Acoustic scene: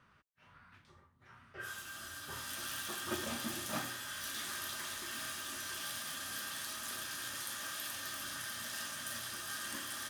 restroom